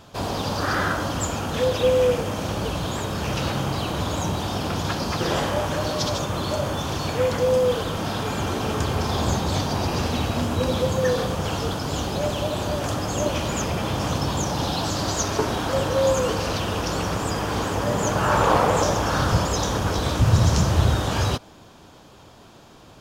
A stilly street in Budapest's garden suburb. Daytime in late winter - early spring. Birds: fieldfares (Turdus pilaris), tits (Parus sp.), hooded crows and rooks (Corvus sp.), collared doves (Streptopelia decaocto), greenfinches (Carduelis chloris) etc.